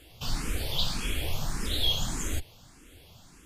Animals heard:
Black-and-white Warbler, Black-throated Blue Warbler, Red-eyed Vireo